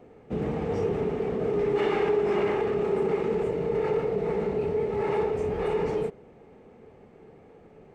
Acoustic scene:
subway